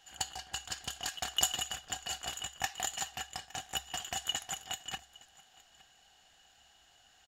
Ice Cubes Glass Shake 03
Ice cubes being shaken in a glass
glass, ice-cubes, restaurant, shake